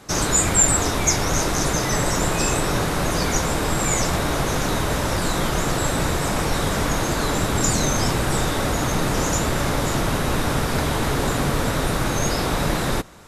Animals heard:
Steely-vented Hummingbird